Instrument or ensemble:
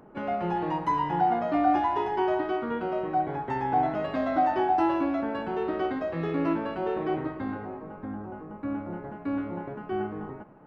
solo piano